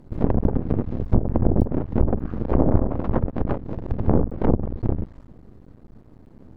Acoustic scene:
residential area